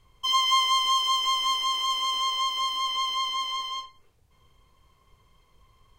violin arco vib C5
violin arco vibrato
arco, vibrato, violin